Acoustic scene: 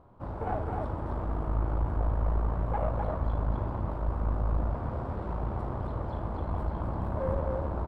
park